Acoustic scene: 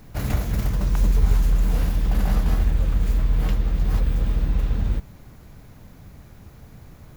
bus